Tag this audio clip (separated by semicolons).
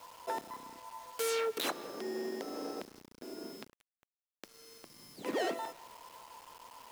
science-fiction; freestyle; experimental; sci-fi; minimal-music; synth; trip; synthesizer; analogue; analog; trippy; noise; psychedelic; beat; spacesynth; jam; arpeggiator; arpeggio; arp; space